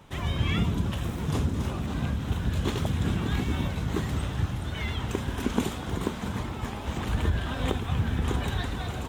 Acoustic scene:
park